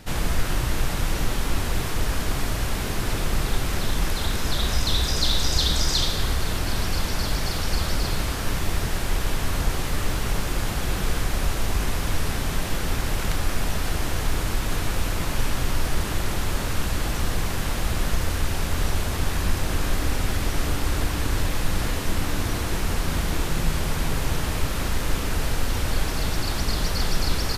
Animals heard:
Ovenbird